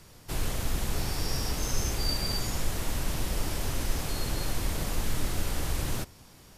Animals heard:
Black-throated Green Warbler